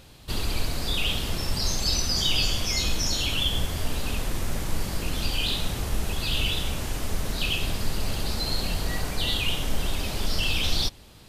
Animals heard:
Chestnut-sided Warbler, Indigo Bunting, Pine Warbler, Red-eyed Vireo